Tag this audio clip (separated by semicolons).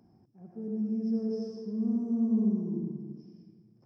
carol; christmas; ebenezer; scrooge